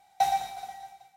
Rattling cowbell with reverb.